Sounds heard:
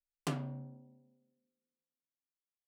snare drum, drum, percussion, musical instrument, music